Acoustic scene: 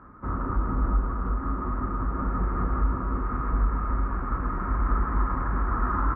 car